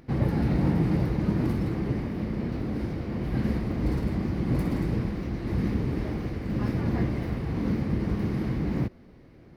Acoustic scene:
subway